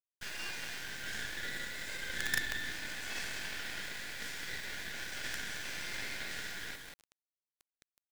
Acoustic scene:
cafe